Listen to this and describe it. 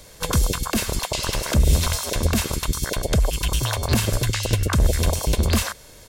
A small chunk of my newest Dub Stuff in perfect Loop Format.